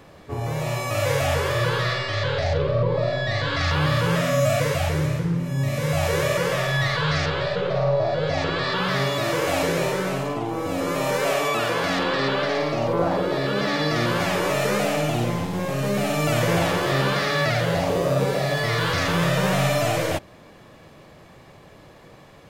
VCV Rack patch